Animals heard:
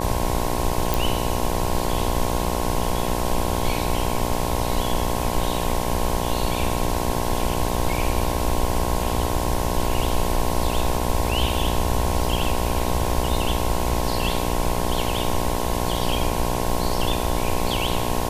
Great Crested Flycatcher, Red-eyed Vireo